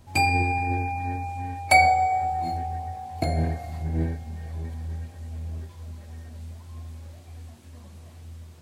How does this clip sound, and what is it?
I recorded this sound of the vibration of a toy piano after hitting the keys.